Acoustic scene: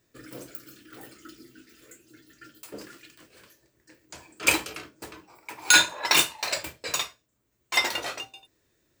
kitchen